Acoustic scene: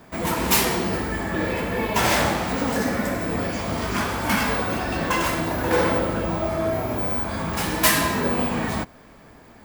cafe